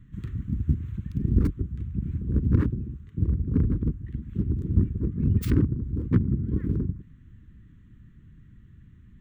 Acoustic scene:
park